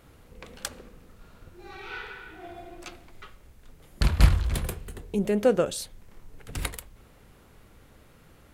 This is me opening an old wooden door. High quality.